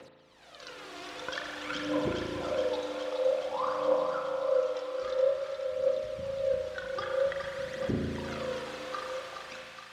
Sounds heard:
chewing and mastication